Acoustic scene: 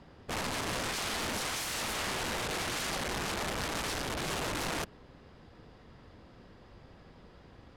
residential area